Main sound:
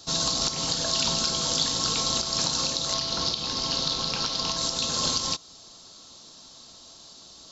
pump